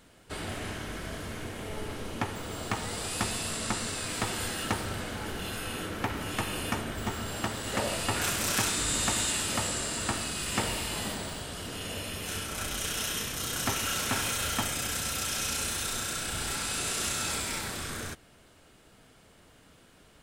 Originally put together for an audio drama for Misfit's Audio to replicate the sounds of construction taking place beneath ground level, hence the reverb.
There is also a version in the same pack without the reverb.